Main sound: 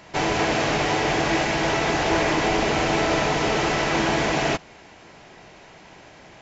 fan